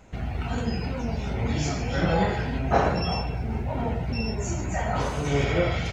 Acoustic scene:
restaurant